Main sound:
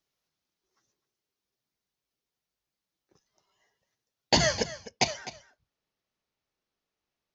cough